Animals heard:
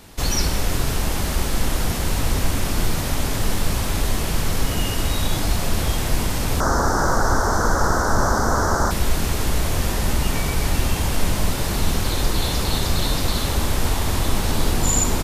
Brown Creeper, Hermit Thrush, Ovenbird